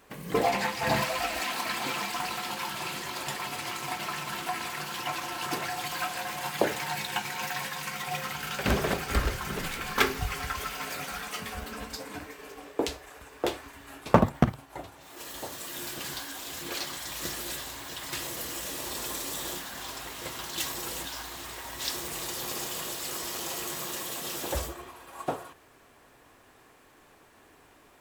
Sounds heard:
footsteps, running water, toilet flushing, window open close